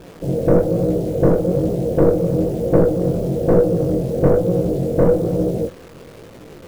STM3 thumper 2
Same as thumper_1 except more mids and some more bass. Sounds closer to the 'boat being hit under water'.
beat, drum, under-water